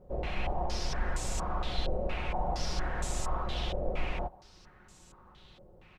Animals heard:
Red-eyed Vireo, Winter Wren